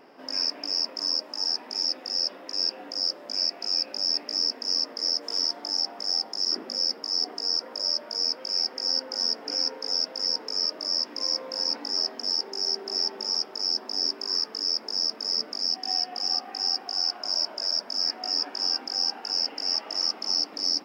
20070724.cricket.city.02
strong cricket call with soft city noise in background, mono recording.